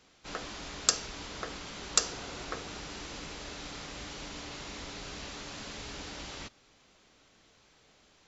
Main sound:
valve